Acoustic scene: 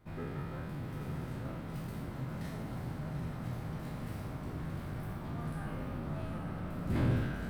bus